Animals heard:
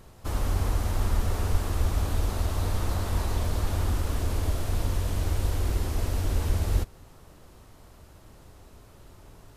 Ovenbird